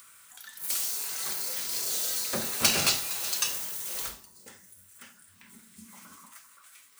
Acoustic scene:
kitchen